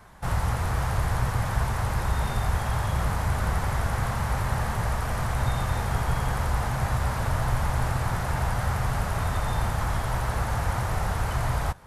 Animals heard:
Black-capped Chickadee